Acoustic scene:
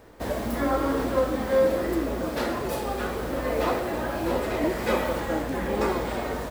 restaurant